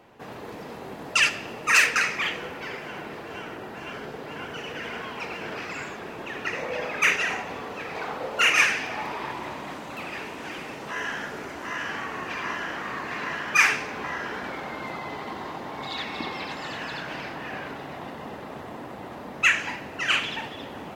birds in the Hague at dawn 8 - blackbird
Birds singing in a city park of the Hague at dawn. Recorded with a zoom H4n using a Sony ECM-678/9X Shotgun Microphone.
Dawn 09-03-2015
netherlands, city, hague, dawn, field-recording, birds